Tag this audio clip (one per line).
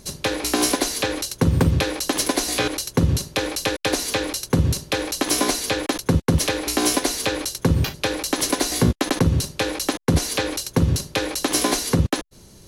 bass
drum
drumbeat
breakbeat
drumloop
jungle
drumloops
drums
beats
snare
breakbeats
beat
drum-loop